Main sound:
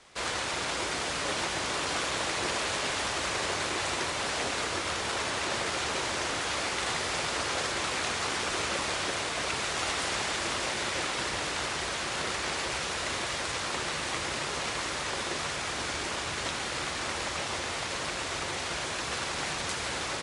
rain